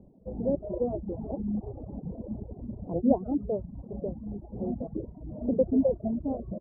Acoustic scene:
restaurant